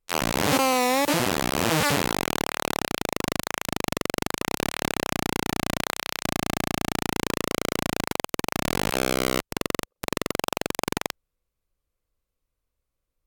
Playing around with an Atari Punk Console that a friend assembled.
Recorded with Zoom H2. Edited with Audacity.
bending, break, broken, chip, core, error, glitch, tune, tunes